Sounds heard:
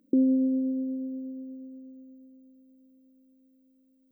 piano, keyboard (musical), musical instrument, music